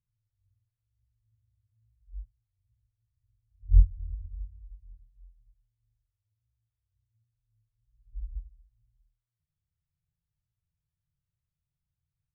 Filtered - 21432 daveincamas May 18 1980 Mt. St. Helens Eruption From 140 Miles Away
This is a filtered version of daveincamas "Mt. St. Helens Eruption From 140 Miles Away" recording. I examined the sound in a spectral analyser and filtered all the sounds that were not related to the low-frequency booms.